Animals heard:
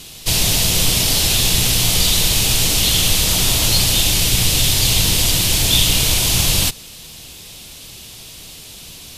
Black-throated Green Warbler, Evening Grosbeak, Red-eyed Vireo